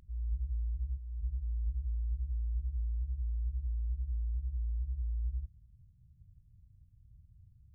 system 100 drones 2
A series of drone sounds created using a Roland System 100 modular synth. Lots of deep roaring bass.
bass-drone, modular-synth